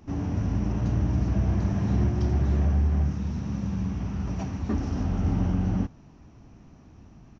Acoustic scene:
bus